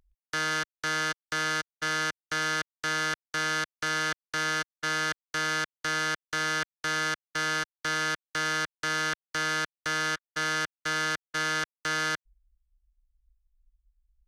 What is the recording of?
The curve has been draved in Audacity and edited